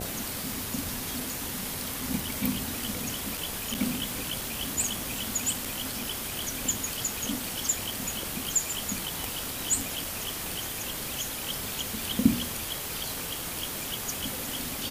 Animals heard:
Mouse-colored Penduline-Tit